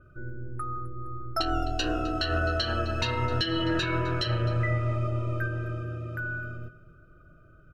Dark Loop #2
Dark/mystery loop made in FL Studio.
mystery, film, dramatic, terror, television, imaginair, haunted, sinister, game, arp, series